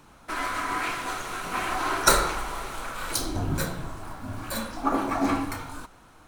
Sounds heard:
toilet flush, domestic sounds and home sounds